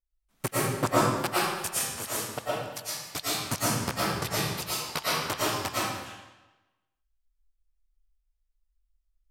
Sound I used in my Gifleman cartoon to simulate the sound of a walking poop